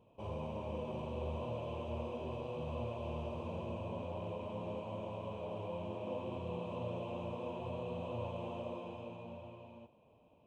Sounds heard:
singing, musical instrument, human voice, music